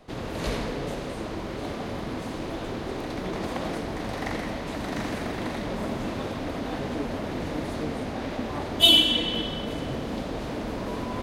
railway station 4
Krakow railway station ambience
trains, railway, train